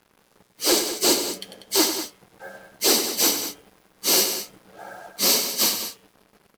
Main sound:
sniff